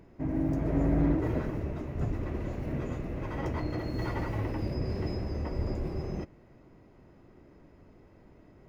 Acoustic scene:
bus